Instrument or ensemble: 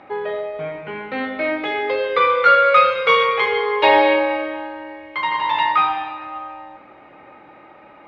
solo piano